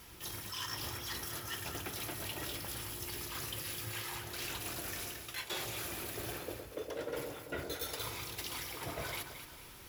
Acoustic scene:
kitchen